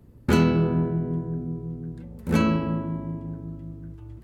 Guitarra acústica 1 (Acoustic guitar)
Una guitarra acústica tocando las notas Mi y La. Grabada con una Zoom H6.
An acoustic guitar playing the E and A notes. Recorded with a Zoom H6.
acoustic, guitar, guitar-chords, chords, nylon-guitar, acordes, guitarra, acustica